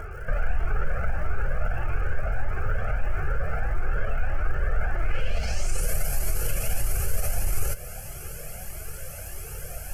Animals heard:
Red-eyed Vireo